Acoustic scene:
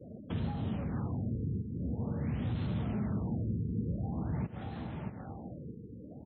cafe